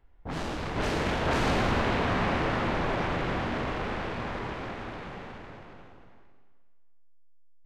Tri-Thunder Pile-Up 3 (50% Reverb)
An epic pile-up of three thunderclaps with a fair amount of reverb. Of course, they're not actually thunderclaps, but they do sound similar.
reverb, thunder, thunderclap